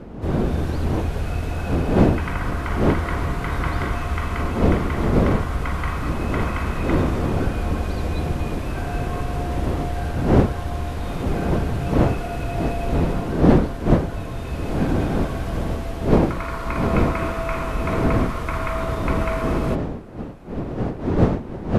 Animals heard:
Yellow-bellied Sapsucker